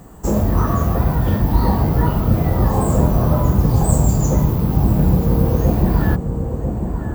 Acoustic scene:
residential area